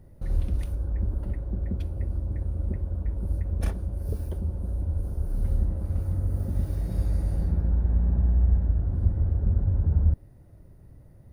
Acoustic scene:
car